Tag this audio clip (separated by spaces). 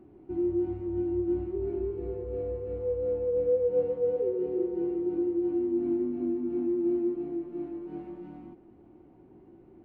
fi sci